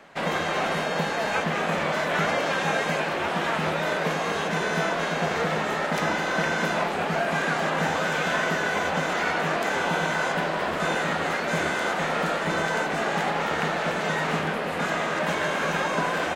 ambience large crowd ext plasa sant celoni amb grallers de fons
people, celoni, fons, sant, de, plasa, ambience, large, amb, grallers, ext, crowd